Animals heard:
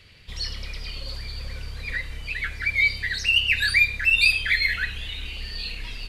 Iiwi, Red-billed Leiothrix